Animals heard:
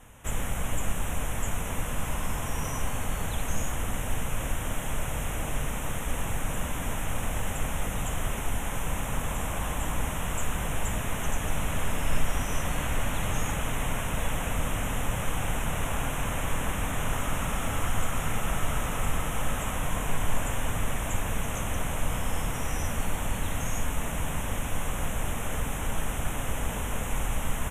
Black-throated Green Warbler, Hairy Woodpecker, Red Squirrel